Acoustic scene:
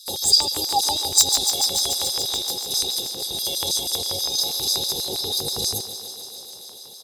car